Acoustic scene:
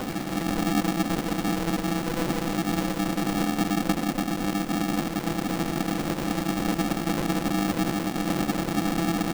car